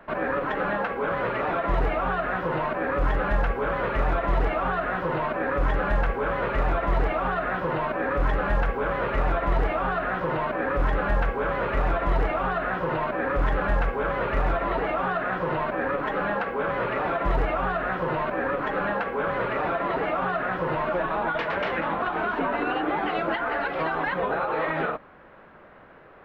beat09-chords
Beatin' chords track
chords, people, rap, salpov